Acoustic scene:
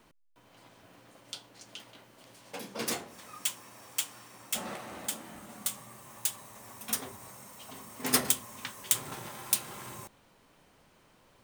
kitchen